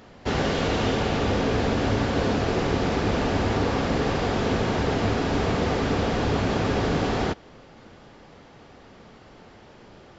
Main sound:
fan